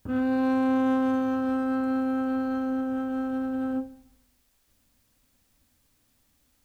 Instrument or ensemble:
contrabass